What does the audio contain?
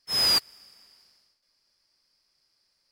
Moon Fauna - 107
Some synthetic animal vocalizations for you. Hop on your pitch bend wheel and make them even stranger. Distort them and freak out your neighbors.
creature, fauna, sci-fi, sfx, sound-effect, synthetic, vocalization